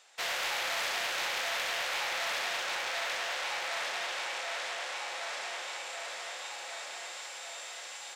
Made with a $5 microphone, Cakewalk and my own VST distortion plugin